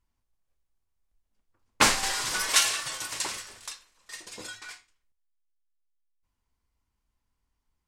Ikkuna rikki, sorkkarauta / Windows break, breaking glass, panes, with crowbar, splinters tinkle
Ikkunoita, lasiruutuja rikotaan sorkkaraudalla, lasin, sirpaleiden kilinää.
Paikka/Place: Suomi / Finland / Vihti, Leppärlä
Aika/Date: 23.10.1995
Suomi, Rikkoa, Break, Ikkuna, Lasiruutu, Sirpaleet, Sorkkarauta, Ruutu, Field-Recording, Soundfx, Glass, Pane, Crowbar, Splinter, Tinkle, Finnish-Broadcasting-Company, Yleisradio, Window, Yle, Finland, Lasi, Tehosteet